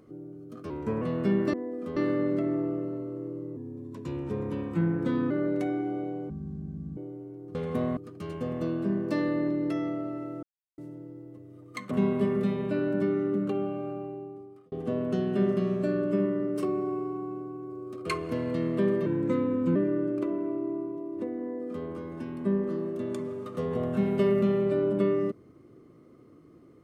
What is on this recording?
Guitar Arpeggios - Star splendor
For my fairytale "Melody and the enchanted voice" I invented this sound to describe the beginning of the night and the stars that light up. It was recorded in a studio in 2010. I was playing on my classical guitar.
acoustic, arpeggios, chord, ethereal, firmament, flageolets, guitar, night, shining, splendor, stars